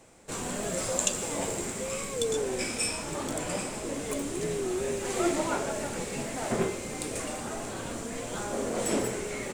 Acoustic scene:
restaurant